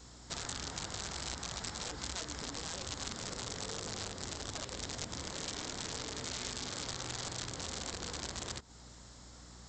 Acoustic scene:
street